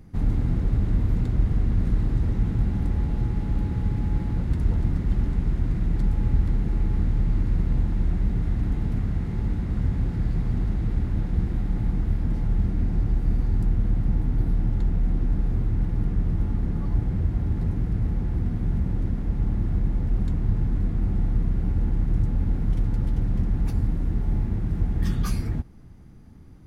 Plane taking off (Scoot airlines, Boeing 787-900, Singapore-Melbourne)